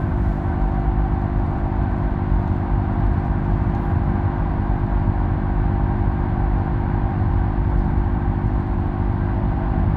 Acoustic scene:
car